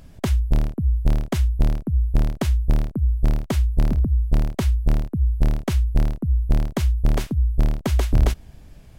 Simple Four to the Floor Loop
A simple four to the floor beat I whipped up in a tracker. Uses opm's drumatic set. I believe the bass is playing a D.
thanks for listening to this sound, number 144261
110bpm, floor, four, house, loop, simple